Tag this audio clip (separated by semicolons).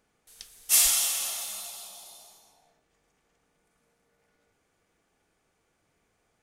slips; release; mechanical; pressure; oil; compressed; air; industrial; rig